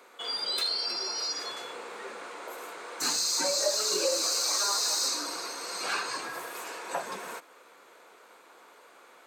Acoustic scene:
subway